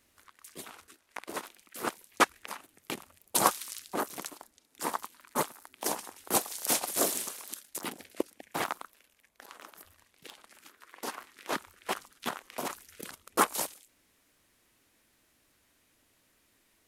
Footsteps - Exterior - various steps, stumble, stops, dirty, stony path
I had a walk outside during the day, I tried to denoise the mainstreet that is a couple of hundred meters away as goog as possible.
Recorded with Behringer B-2 Pro.